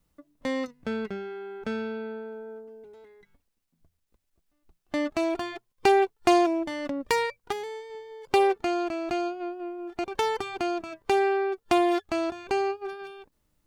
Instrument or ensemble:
acoustic guitar